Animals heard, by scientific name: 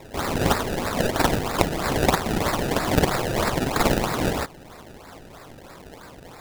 Pholidoptera griseoaptera